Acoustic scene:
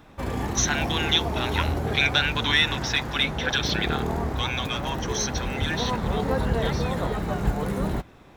street